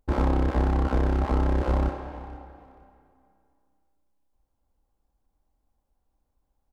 A rather phat synth bass - could be used as a lead - but only if your nutz - produced with Zeta from Cakewalk